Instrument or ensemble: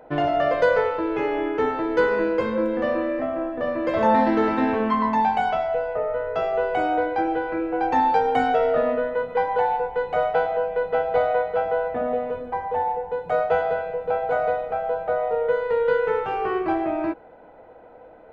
solo piano